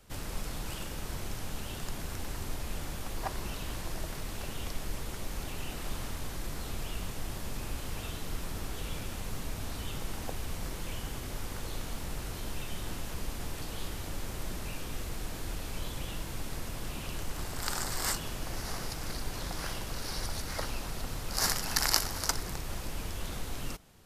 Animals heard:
Red-eyed Vireo